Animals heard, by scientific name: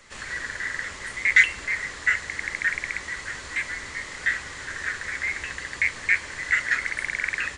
Boana bischoffi, Sphaenorhynchus surdus